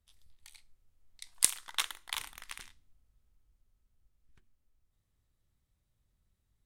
SPRAY NOISE
Sound of the shake of a spray can recorded with a Tascam DR 40
SPRAY, AEROSOL, CAN